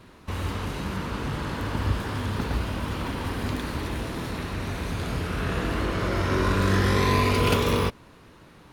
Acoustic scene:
street